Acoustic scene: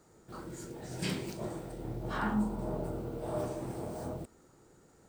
elevator